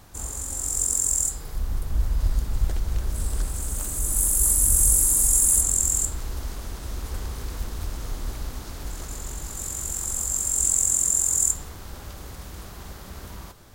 Bush crickets (katudids) chirping // Hepokatit sirittävät kaislikossa
Hepokatit sirittävät kaislikossa. Taustalla vähän kaislikon suhinaa, hyönteisiä, ja välillä kaukana lintuja.
Paikka/Place: Siikalahti, Parikkala, Suomi / Finland
Aika/Date: 2003
finnish-broadcasting-company, yleisradio, bush-cricket, sirittaa, hepokatti, katydids, chirping, insects